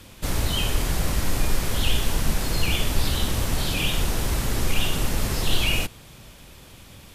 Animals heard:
Red-eyed Vireo